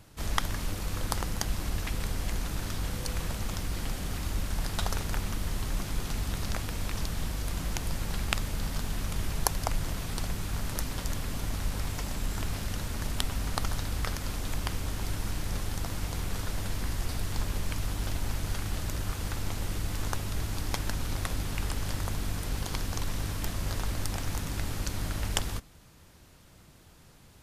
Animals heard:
Mourning Dove